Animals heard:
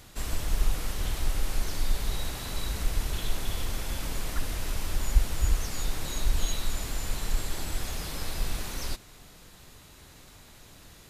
American Robin, Mountain Chickadee, Red-breasted Nuthatch, Western Tanager, Yellow-rumped Warbler